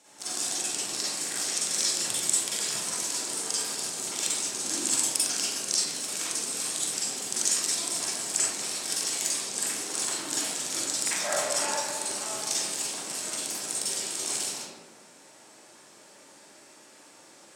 snow on leaves
Sound of snow pellets colliding with dry leaves of a tree. Some evening city ambience as well.
Recorded by Sony Xperia C5305.
dry, field-recording, leaf, leaves, snow, weather